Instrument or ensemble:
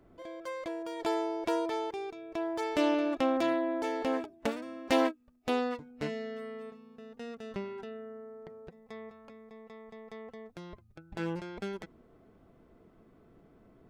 acoustic guitar